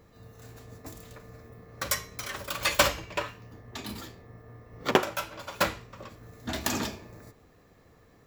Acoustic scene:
kitchen